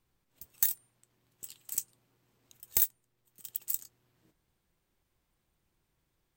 The sound of someone opening and closing a butterfly knife
butterfly-knife, metal